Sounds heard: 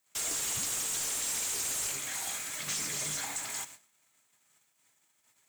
running water